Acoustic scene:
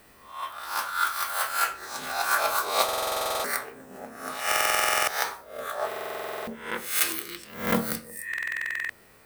restroom